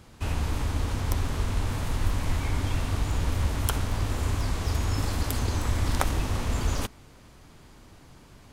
Took a walk with my dog Jess at Dawsholm Park in Glasgow. She is a Sprocker Spaniel puppy and at time of recording she was just over 1 year old. She loves an adventure and to rummage about in the bushes. Most of these recordings are of the parks ambience and wildlife with birds tweeting and the like but you will hear her rummaging about on occasions and zooming past the mic. We were also walking in the rain and during a thunderstorm so you will hear rain, hail and the lovely rumblings of thunder.
All recordings made with a Tascam DR-05 at various locations throughout the park